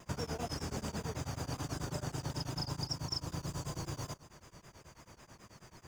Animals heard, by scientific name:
Teleogryllus mitratus